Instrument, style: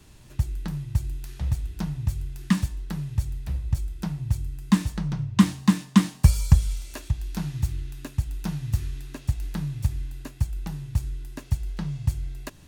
drum kit, afrocuban